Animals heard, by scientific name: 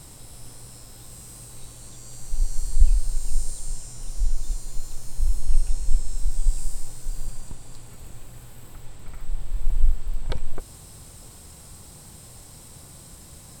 Neotibicen davisi